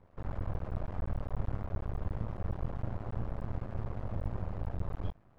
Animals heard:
Blue Jay